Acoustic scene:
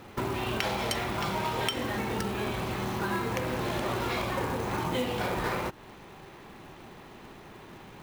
restaurant